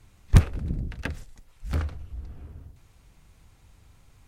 Balloon sequence - Zoom H2
movement, random